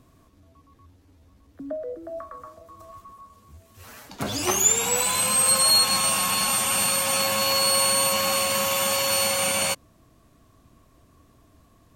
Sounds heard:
phone ringing, vacuum cleaner